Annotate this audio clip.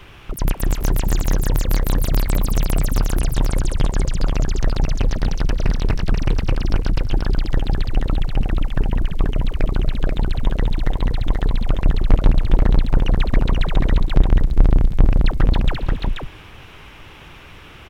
sounds created with modular synthesizer